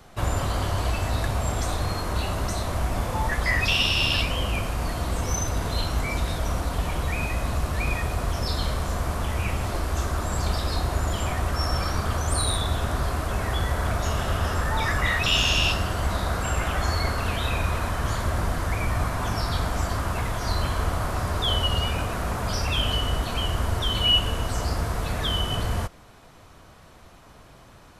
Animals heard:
Brown-headed Cowbird, European Starling, Gray Catbird, Red-winged Blackbird